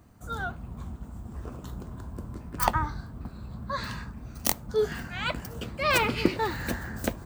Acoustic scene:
park